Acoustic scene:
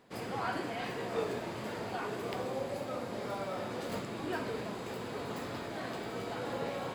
crowded indoor